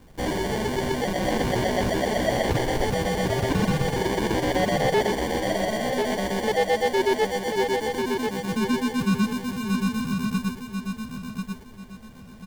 modulated lead synthesiser
electronica, soundscape